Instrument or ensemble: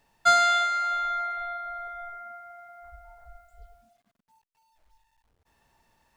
harpsichord